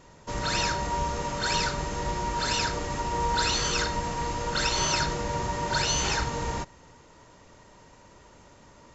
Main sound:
slide rail